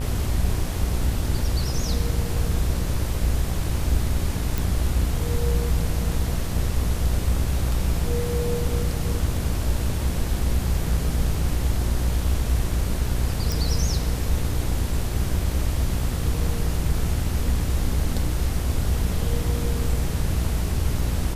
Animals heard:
Magnolia Warbler